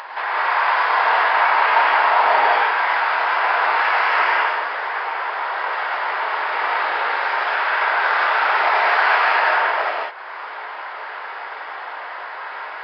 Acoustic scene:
street